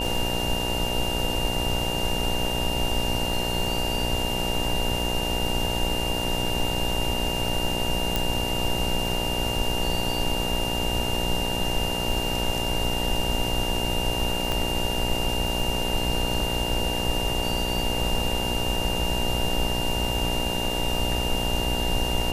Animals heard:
Black-throated Green Warbler